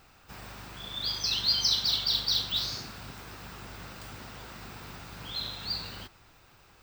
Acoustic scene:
park